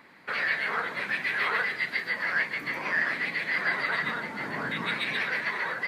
Сroaking frogs in the river. Recorded in Krasnodar Krai, south of the Russia, Black Sea coast. April 2016.
Krasnodar Krai is located in the southwestern part of the North Caucasus and borders with Rostov Oblast in the northeast, Stavropol Krai and Karachay-Cherkessia in the east, and with the Abkhazia region (internationally recognized as part of Georgia) in the south. The Republic of Adygea is completely encircled by the krai territory. The krai's Taman Peninsula is situated between the Sea of Azov in the north and the Black Sea in the south. In the west, the Kerch Strait separates the krai from the contested Crimean Peninsula, internationally recognised as part of Ukraine but under de facto Russian control. At its widest extent, the krai stretches for 327 kilometers (203 mi) from north to south and for 360 kilometers (220 mi) from east to west.